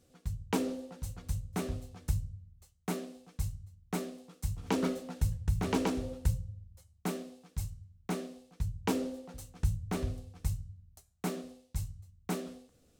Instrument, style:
drum kit, funk